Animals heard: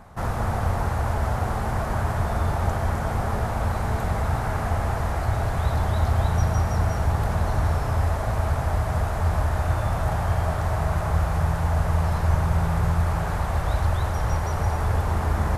American Goldfinch